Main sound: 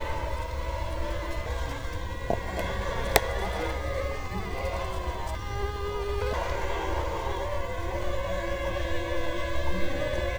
mosquito